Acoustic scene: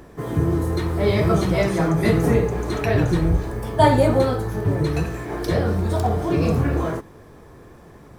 cafe